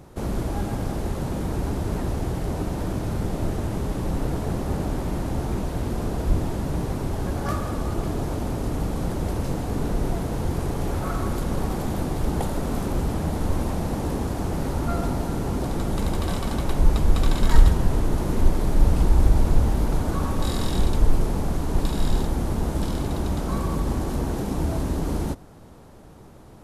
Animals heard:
Canada Goose